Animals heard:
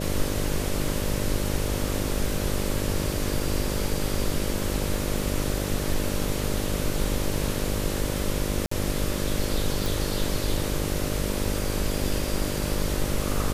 Dark-eyed Junco, Northern Flicker, Ovenbird